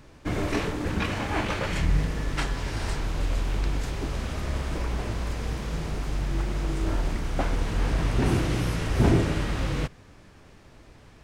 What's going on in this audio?
This is a ferry crossing a river in Germany.